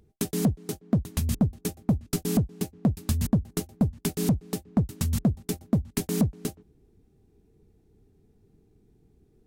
Drums loop Massive 120BPM-05
120bpm, drums, loop